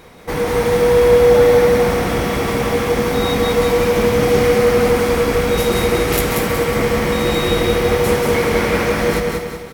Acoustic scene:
subway station